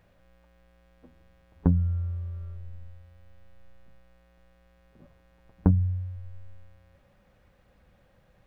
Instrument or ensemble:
electric guitar